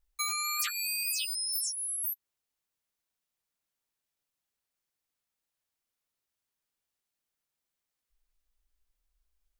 asceninding weirdness
sci-fi, odd, science, fi, weird, fiction, sci